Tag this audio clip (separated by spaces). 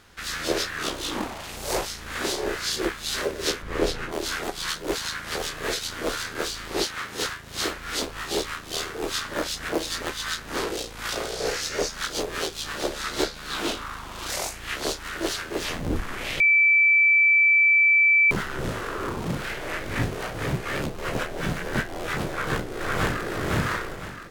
sound-effect future drone pulsing abstract sounddesign electronic panning sfx dark processed static distorted sound-design sci-fi glitchy noise electric digital